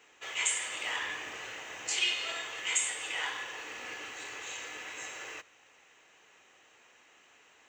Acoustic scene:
subway